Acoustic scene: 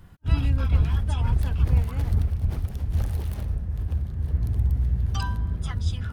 car